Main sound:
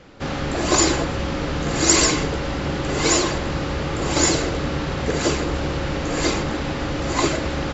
slide rail